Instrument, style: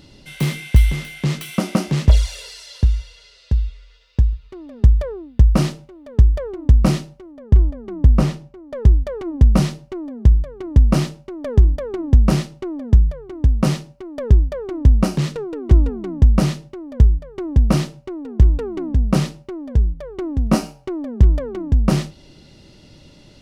drum kit, rock